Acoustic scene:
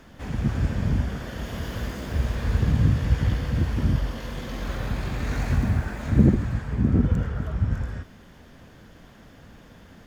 street